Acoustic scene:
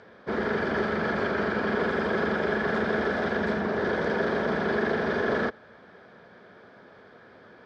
street